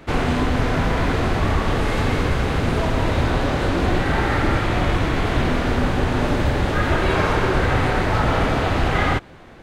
Mall, Distant Music
People move through a shopping mall, with soft pop music playing overhead.
ambience, mall, music, people, shopping